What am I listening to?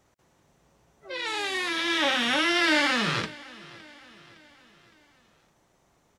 Door creak 004
a door creaking while closing.
creak, creepy, door, horror, sound-effects, sound-fx, spooky